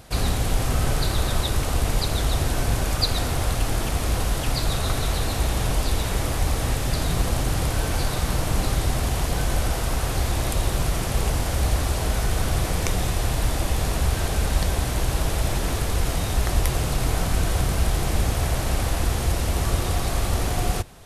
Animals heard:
American Goldfinch